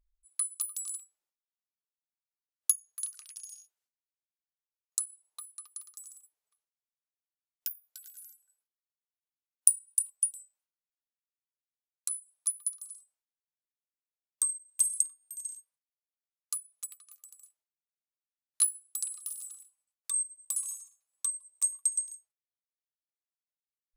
bullet shells falling on the floor
Several sounds of bullet shells dropping on concrete floor
bullet, casing, drop, falling, gun, shell, weapon